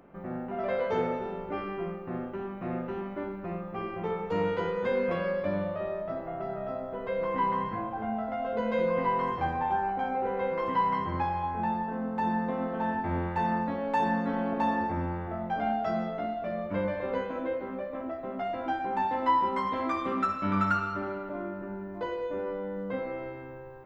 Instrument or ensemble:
solo piano